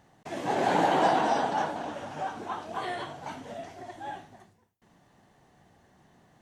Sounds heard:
crowd, laughter, human group actions, human voice